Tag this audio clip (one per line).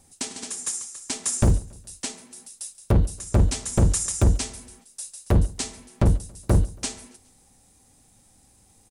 funk
drum
free
shark
producer
samples
space
manikin
robot
time
jazz
london